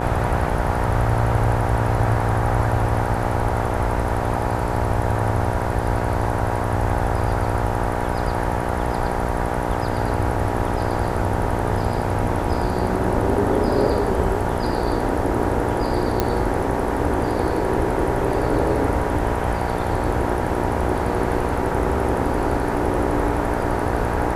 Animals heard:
American Goldfinch